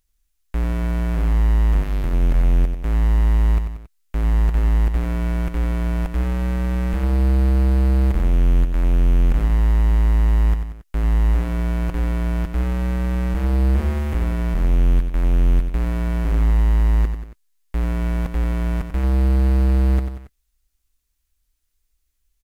Target Lock 150 Beep
A target lock beep (in my mind similar to the beeps heard in the Death Star strategy session in Star Wars) playing at 150 BPM.
beep, console, HUD, laser, Lock, Sci-fi, ship, space, star, Target, Urgent, wars